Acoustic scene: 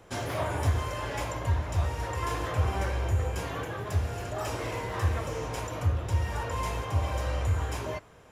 cafe